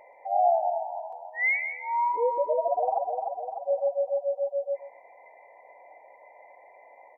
Space sound like from 1980s American cartoons. Use Audacity: chirps, tones with tremelo and sliding time scale/pitch shift
galaxy, space, cartoon